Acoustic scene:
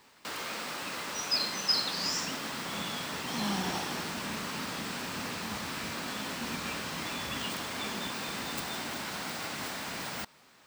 park